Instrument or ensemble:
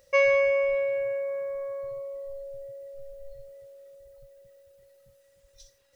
strumstick